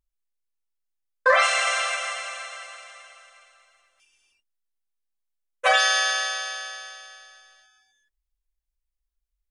Cute Magic Sounds
Just random sounds I did in 3ML Editor. The program actually glitched (the piano keys plays even though I didn't pressed it) during the time I made this, but I'm glad it wasn't really a big glitch. XD
Made in 3ML Piano Editor.
cartoon, cute, magic, anime, sfx, sound, effect, wand